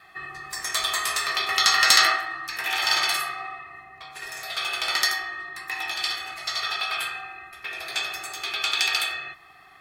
sonicsnaps LBFR Bhaar,Estella
Here are the recordings after a hunting sounds made in all the school. It's a metal barrier
Binquenais, La, Rennes